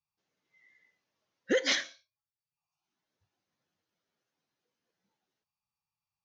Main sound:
sneeze